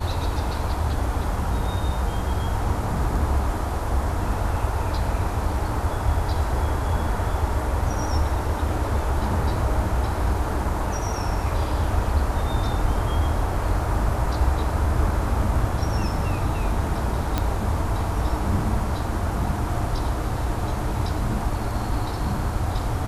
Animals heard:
Black-capped Chickadee, Red-winged Blackbird, Tufted Titmouse